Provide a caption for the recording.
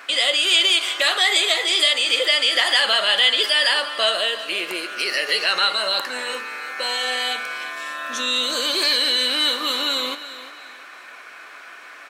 Carnatic varnam by Ramakrishnamurthy in Sahana raaga
Varnam is a compositional form of Carnatic music, rich in melodic nuances. This is a recording of a varnam, titled Karunimpa Idi, composed by Tiruvotriyur Thiyagaiyer in Sahana raaga, set to Adi taala. It is sung by Ramakrishnamurthy, a young Carnatic vocalist from Chennai, India.
carnatic-varnam-dataset, iit-madras, carnatic, music, compmusic, varnam